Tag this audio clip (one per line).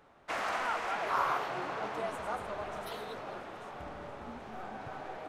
chanting
cheers
fans
football
game
shouting
soccer
sport